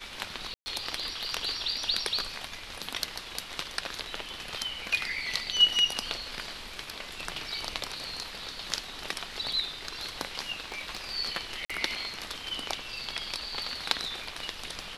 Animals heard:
Apapane, Hawaii Akepa, Hawaii Amakihi, Iiwi